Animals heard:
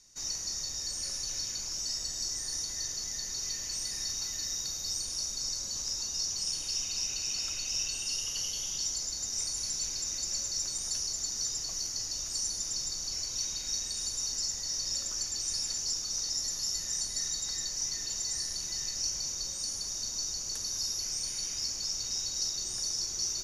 Black-faced Antthrush, Buff-breasted Wren, Goeldi's Antbird, Gray-fronted Dove, Paradise Tanager, Striped Woodcreeper